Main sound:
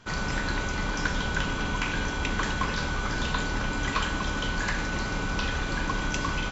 pump